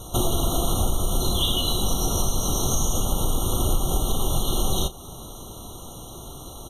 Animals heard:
Black-throated Blue Warbler, Ovenbird, Red-eyed Vireo